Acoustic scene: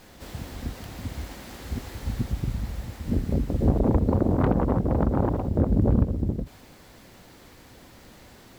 park